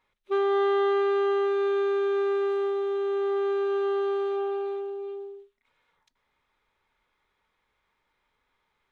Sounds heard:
wind instrument and woodwind instrument, musical instrument, music